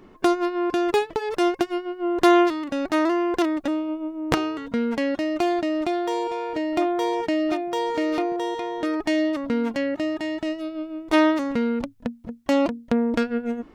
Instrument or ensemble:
acoustic guitar